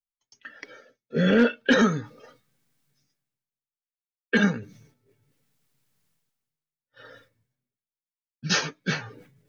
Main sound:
cough